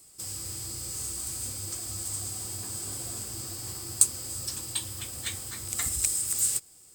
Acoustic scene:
elevator